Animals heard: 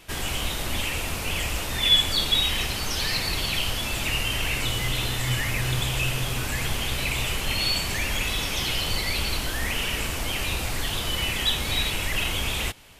American Robin, Hermit Thrush, Hermit Warbler